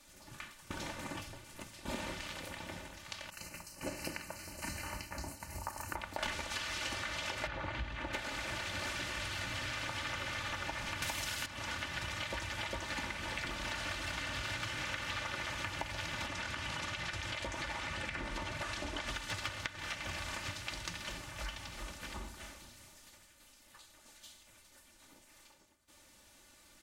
Rockfall in mine
Stereo field recording. While entering a chamber inside an abandoned lead mine, my foot dislodged a rock and started a slide amongst some spoil beneath me. Recording chain Rode NT4>FEL battery pre amp>Zoom H2 line in.
mine, field-recording, rockslide, falling, landslide, tumbling, xy, cavern